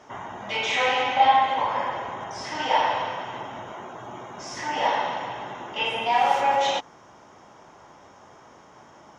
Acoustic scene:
subway station